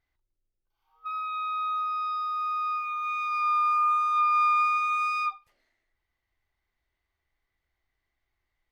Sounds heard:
wind instrument and woodwind instrument, musical instrument, music